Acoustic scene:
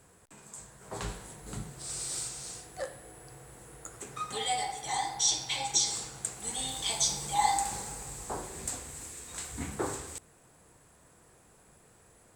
elevator